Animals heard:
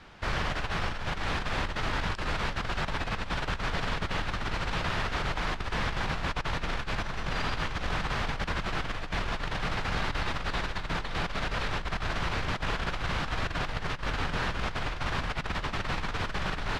Hermit Thrush, Ovenbird